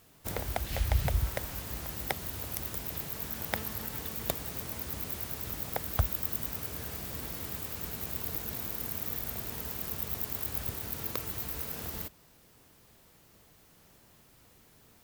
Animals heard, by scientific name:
Decticus verrucivorus